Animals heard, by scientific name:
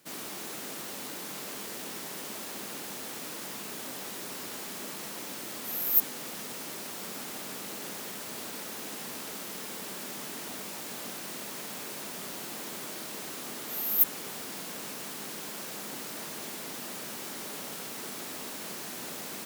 Poecilimon pseudornatus